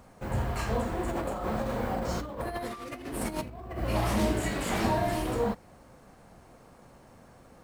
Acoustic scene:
cafe